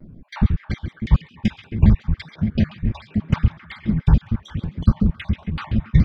Loop with background synthetical voice and simple rhythm
loop, percussive